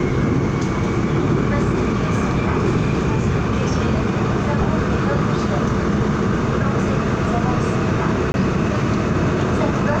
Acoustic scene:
subway